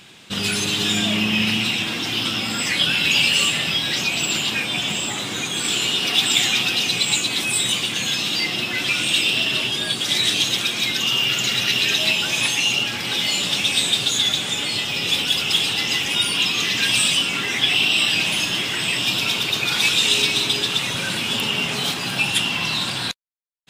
birds going absolutely crazy pt. 1
bird, birds, birdsong, field-recording, forest, nature, spring